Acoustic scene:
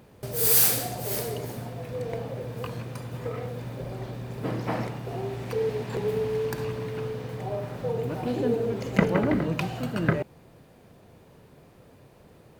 restaurant